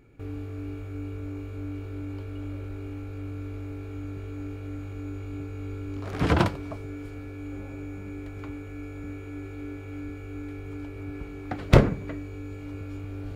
fridge open and close with hum
A fridge door being opened and closed, the fridge is humming too.
food, fridge